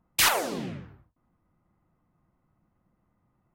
Laser shot element to be mixed with other laser samples. Can also be used individualy.